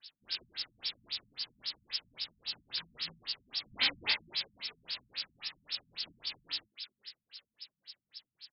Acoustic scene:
restroom